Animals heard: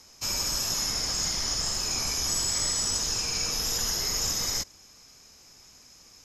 Amazonian Motmot, Hauxwell's Thrush, Speckled Chachalaca